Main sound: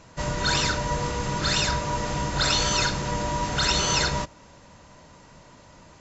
slide rail